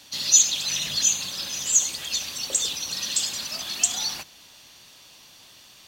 birds singing in my garden in february. I had to edit(cut out) the sound a bit to get rid of some car noises in the background. And I used a bit highpass filtering to get rid of unwanted noises.
ambient, singing, birds, ambiance, spring, bird, germany, garden, field-recording, nature